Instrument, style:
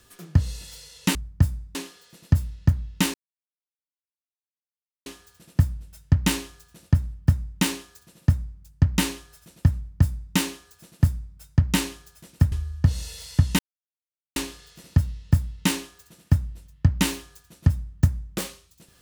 drum kit, rock